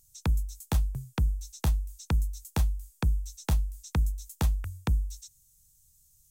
house drumloop 4
Genre: House
Tempo: 130 BPM
Drumloop
130, 4, beat, BPM, drum, french, house, kick, loop, snare